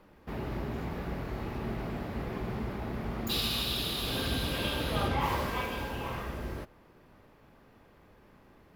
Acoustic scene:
subway station